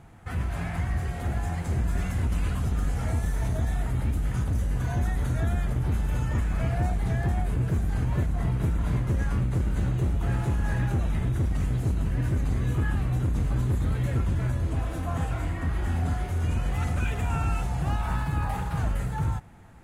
SEA 2 Thailand, Bangkok, Khaosan Road, Walk through, Music Chaos
Bangkok / Thailand, Khaosan Road, Walkthrough
Party on the street on weekend, Music chaos from multiple Bars and Clubs, getting more quiet towards the end
Date / Time: 2016, Dec. 30 / 1h22m
field-recording, party, khaosan, streetlife, bangkok, thailand